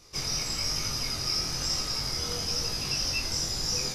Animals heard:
Black-billed Thrush, Great Antshrike, Undulated Tinamou, White-winged Becard